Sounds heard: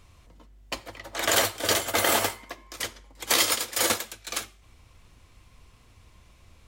cutlery dishes, wardrobe drawer open close